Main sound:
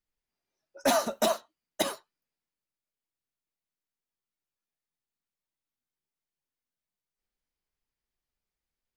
cough